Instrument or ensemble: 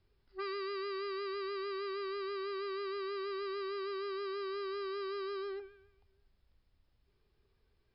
accordion